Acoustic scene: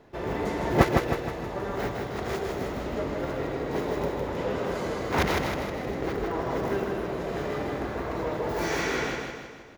restaurant